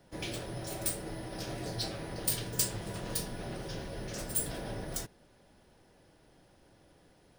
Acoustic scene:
elevator